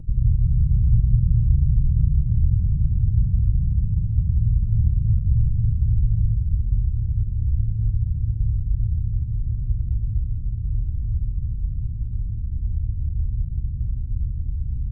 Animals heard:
American Crow, Black-capped Chickadee, Gray Catbird, Northern Cardinal, Veery